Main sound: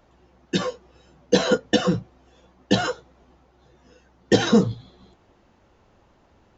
cough